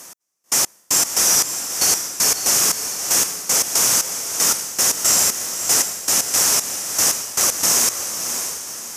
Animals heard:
Black-throated Green Warbler, Brown Creeper